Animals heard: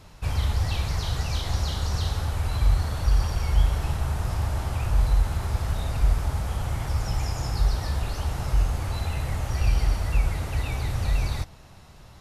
Eastern Towhee, Northern Cardinal, Ovenbird, Yellow Warbler